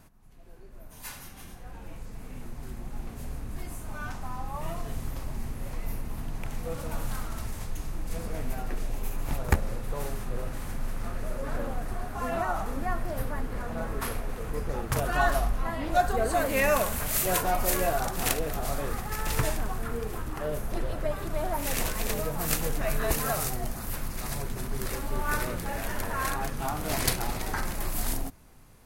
Soundscape Field Recording for the Music and Audio Module 2014, in the Communication & Media Program at the University of Saint Joseph - Macao SAR, China.
The Students conducting the recording session were: Leonardo Oliveira, Jessica Lo, Joana San Jose